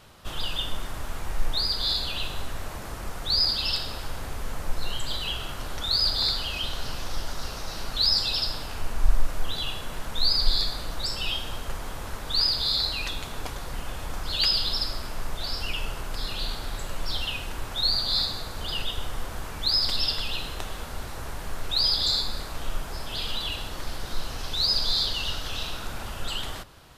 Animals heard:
American Crow, Eastern Phoebe, Ovenbird, Red-eyed Vireo